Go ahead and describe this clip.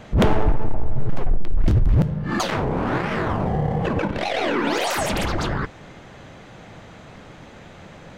12. As above plus reversed-echo bent rumble x bent rumble.
electronic, noise